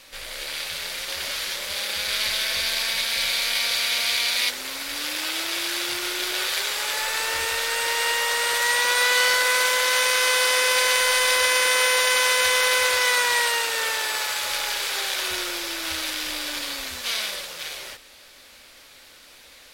Unfiltered recording of a rotary tool being turned on and revved up and down through its several speeds